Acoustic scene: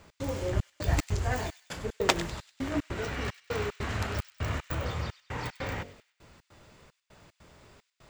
residential area